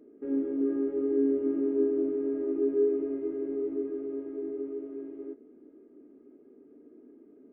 ghostly flute-like ambient soundscape